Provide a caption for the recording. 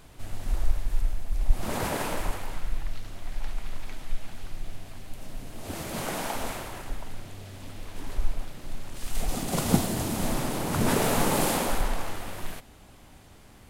Tropical beach waves on pebbled shore 2
Waves washing up on pebbled shore in St. Croix, second recording, with some more articulation of the pebbles rolling in the backwash.